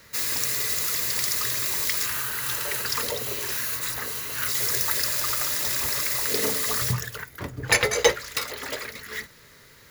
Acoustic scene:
kitchen